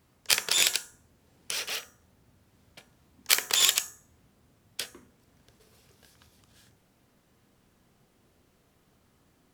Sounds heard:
camera, mechanisms